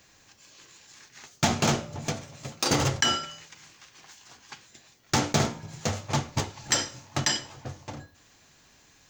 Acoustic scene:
kitchen